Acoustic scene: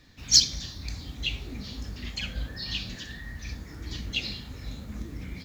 park